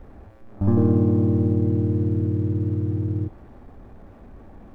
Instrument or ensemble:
electric guitar